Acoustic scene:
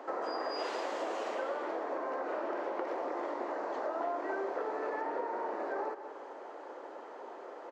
street